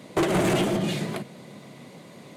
Metal Grind
A small section of audio recorded as part of a short film. It is actually a bunch of books being dragged out of a locker. the mic was situated inside the locker behind the books.
Grind, books, metallic, crush, cut, grunge, locker, slide, crunchy, squeak, drag